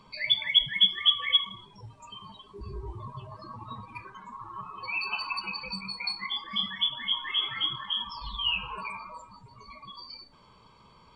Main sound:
bird chirp